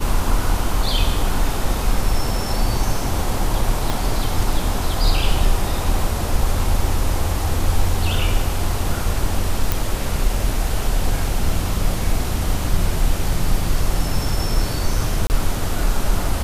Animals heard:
Black-throated Green Warbler, Blue-headed Vireo, Ovenbird